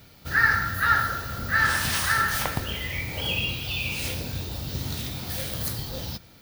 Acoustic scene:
park